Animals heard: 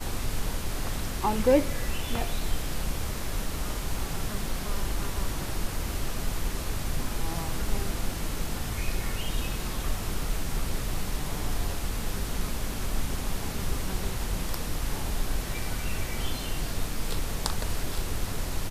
Swainson's Thrush